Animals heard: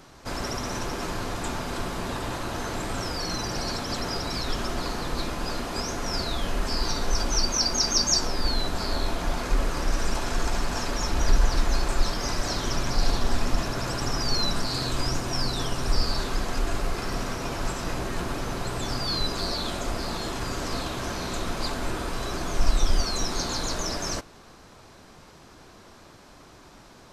Common Tody-Flycatcher, Rufous-collared Sparrow, Slate-throated Redstart